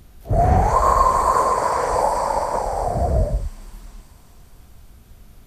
wind breeze swoosh air gust